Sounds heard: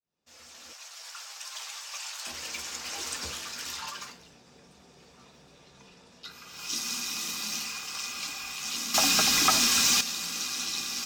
running water, toilet flushing